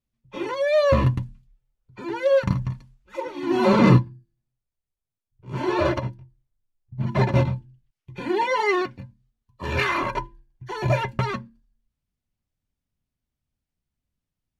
20180426 Sliding on wet glass
friction, glass, onesoundperday2018, slide, sliding, squeak, wet